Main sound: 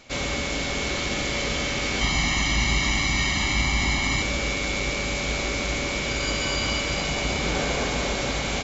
pump